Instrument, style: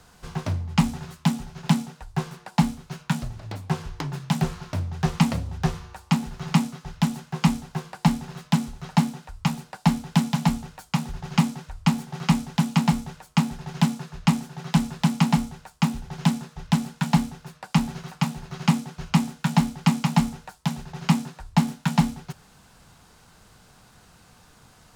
drum kit, neworleans